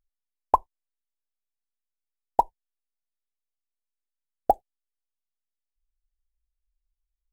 mouth pops - dry
A popping sound made with my mouth. Dry, no ambience.
pop, pops